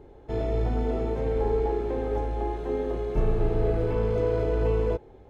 Dark loops 202 piano Remix (By: Josefpres)
Remixed tracks:
Remix Track: 1
Genre: Horror
horror, loop, remix